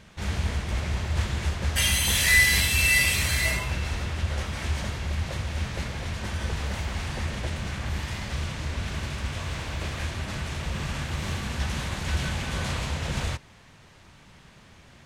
freight train pass good detail
pass, train